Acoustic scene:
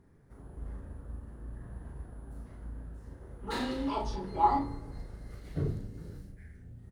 elevator